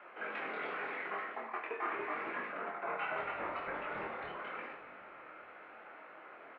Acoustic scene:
kitchen